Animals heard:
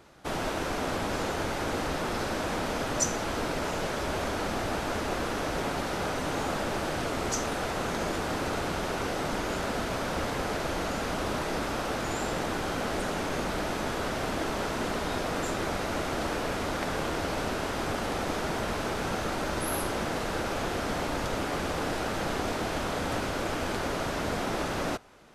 Rufous-capped Warbler